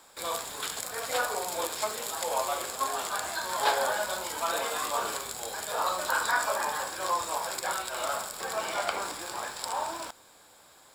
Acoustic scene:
restaurant